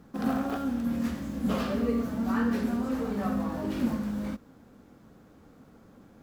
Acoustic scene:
cafe